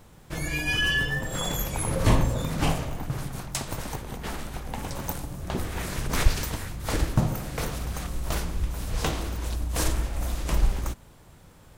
Walking into my apartment building Sunday afternoon while everyone waits for the elevator
apartment-building, buzzer, door-close, entrance, field-recording, footsteps, lock-and-key